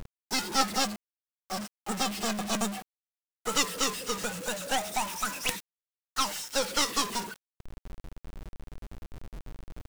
Groan Toy - Short
I recorded my favorite odd groan toy. These are the short slides, some parts have the slap of the whistle hitting the end of the tube. Recorded with my Sennheiser 416 on a Tascam DR-680.
416, dr-680, fast, field, groan, recording, sennheiser, short, slap, slide, tascam, toy